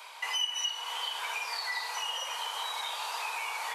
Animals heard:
Apapane, Red-billed Leiothrix